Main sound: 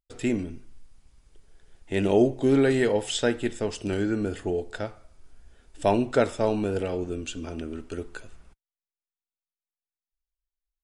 speech